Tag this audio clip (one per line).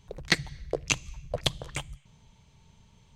vocal
Suck
baby
sucking
pacifier